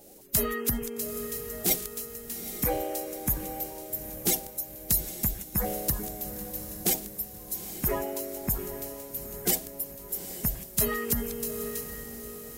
Old School Hip-Hop Lead Loop
background, background-music, filler, hip-hop, lead, loop, music, Old, old-school, rap, tik-tok, underscore, vlog